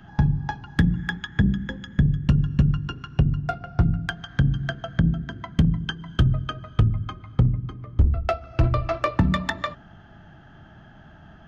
Slow cloud Synth music
I made the score in Maestro.
SFX conversion Edited: Adobe + FXs + Mastered
Keys, Synh, Electric, Chill, Key, SFX